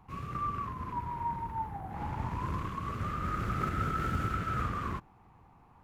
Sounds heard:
wind